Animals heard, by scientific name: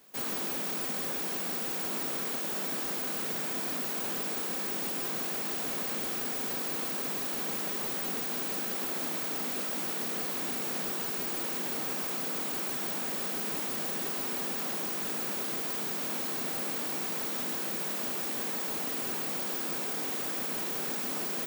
Chorthippus biguttulus